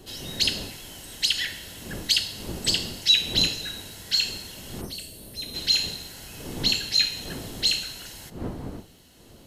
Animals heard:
American Robin